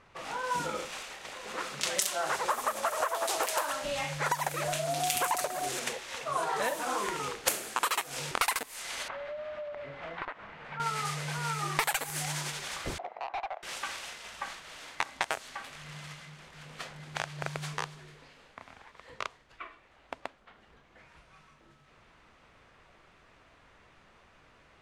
This sound has been produced with different objects like tubes, bottles and plastics to imitate the sound of the wind that we have in our region: the Tramuntana wind. We are inspired by the picture "Noia a la Finestra" by Salvador Dalí, so we produce also the sound of the sea, the crunch of the boats and the windows, etc. This is the recording from one specific corner of the class. There are some more, so we can have as a result of this pack, a multi-focal recording of this imaginary soundscape. We recorded it in the context of a workshop in the Institut of Vilafant, with the group of 3rEso C.
3rESO-C, Institut-Vilafant, crunch, sea, seagulls, tramuntana, wind, workshop